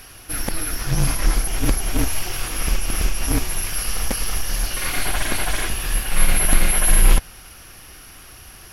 pixl swamps04
and even more. These Sounds were made by chaining a large number of plugins into a feedback loop between Brams laptop and mine. The sounds you hear
are produced entirely by the plugins inside the loop with no original sound sources involved.
electronic, sci-fi